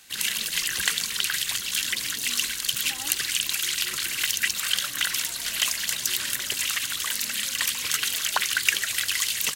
water splashing, very bright. Recorded at El Generalife gardens, Granada, S Spain. Soundman OKM mics, FEL preamp and Edirol R09 recorder